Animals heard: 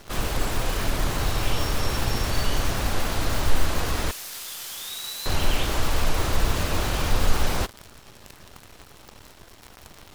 Black-throated Green Warbler, Eastern Wood pewee